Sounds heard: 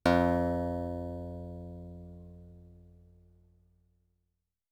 acoustic guitar, guitar, plucked string instrument, musical instrument, music